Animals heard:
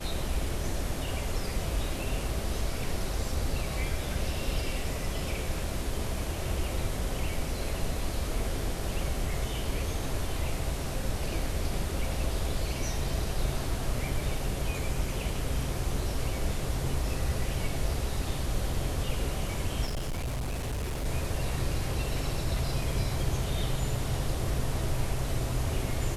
Gray Catbird, Red-winged Blackbird, Song Sparrow